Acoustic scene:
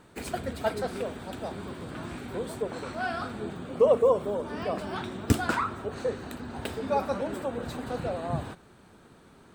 park